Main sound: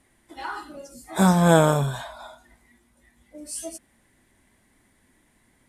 sigh